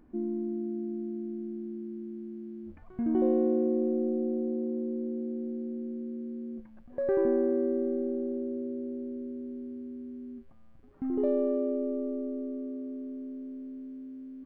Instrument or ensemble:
electric guitar